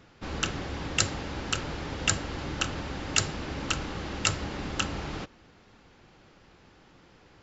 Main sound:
valve